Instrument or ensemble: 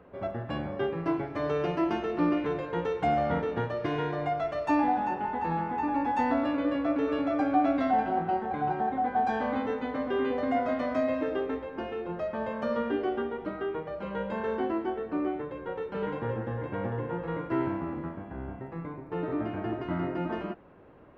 solo piano